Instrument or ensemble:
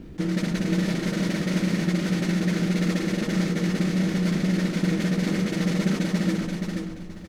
snare drum